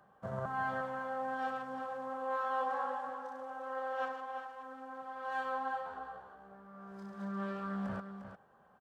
heavily processed saxophone recording.
KM201-> ULN-2-> DSP